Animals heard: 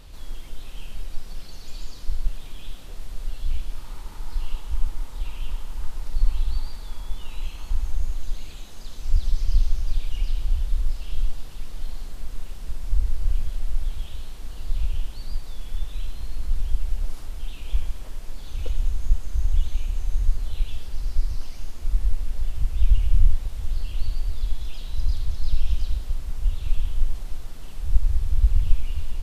Black-and-white Warbler, Black-throated Blue Warbler, Chestnut-sided Warbler, Eastern Wood pewee, Ovenbird, Red-eyed Vireo